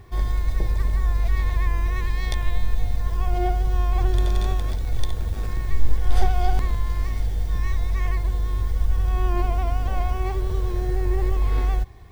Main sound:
mosquito